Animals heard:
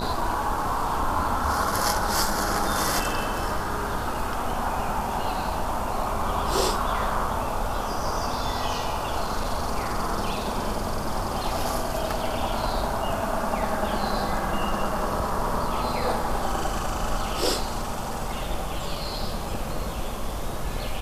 American Robin, Chestnut-sided Warbler, Eastern Wood pewee, Red Squirrel, Red-eyed Vireo, Wood Thrush